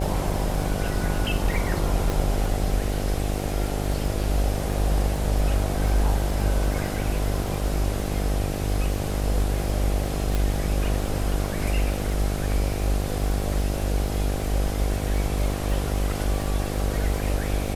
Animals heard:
Common Bulbul